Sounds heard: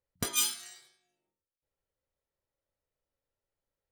screech